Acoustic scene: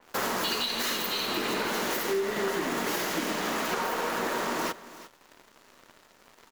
subway station